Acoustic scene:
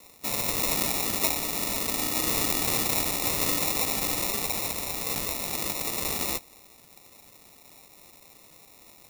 bus